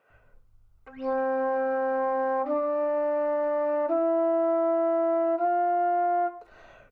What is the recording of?
Flute - C major
Part of the Good-sounds dataset of monophonic instrumental sounds.
instrument::flute
note::C
good-sounds-id::6918
mode::major
Cmajor, flute, good-sounds, neumann-U87, scale